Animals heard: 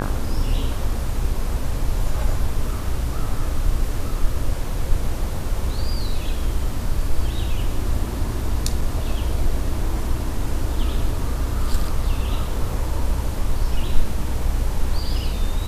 Eastern Wood pewee, Red-eyed Vireo